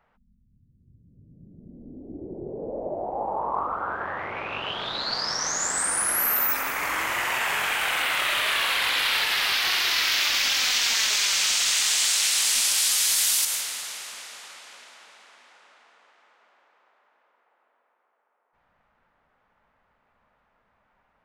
Riser Noise 03b
Riser made with Massive in Reaper. Eight bars long.